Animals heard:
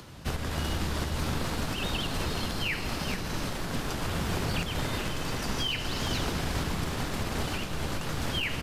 Black-throated Blue Warbler, Chestnut-sided Warbler, Red-eyed Vireo, Veery, Wood Thrush